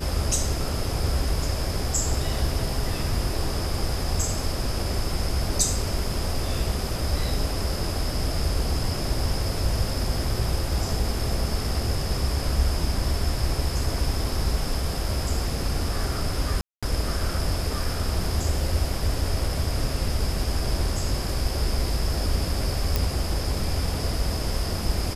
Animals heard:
Northern Cardinal, unidentified bird